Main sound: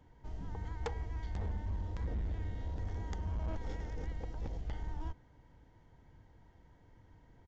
mosquito